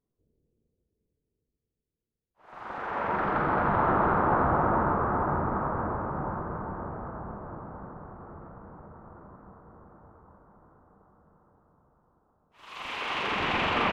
slow ghosts
Experimental synth sound constructed with Omnisphere and Echoboy.